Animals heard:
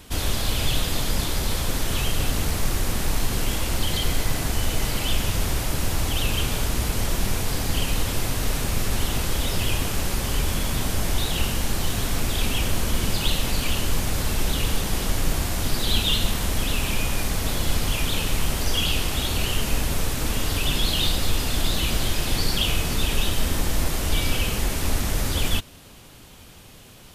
Ovenbird, Red-eyed Vireo